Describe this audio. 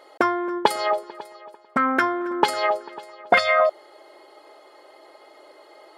guitar, bass, loops